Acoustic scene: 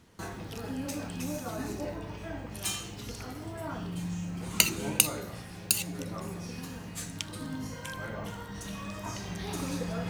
restaurant